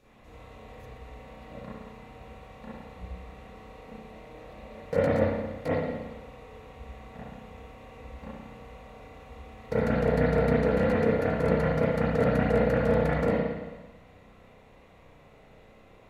The sound of Apple's USB SuperDrive working, recorded with an acoustic guitar piezo pick-up.